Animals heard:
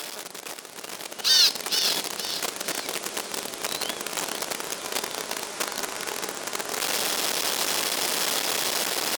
Hawaii Amakihi